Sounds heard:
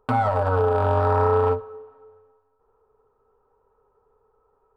musical instrument, music